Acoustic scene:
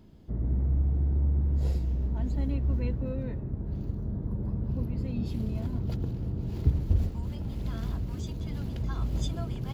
car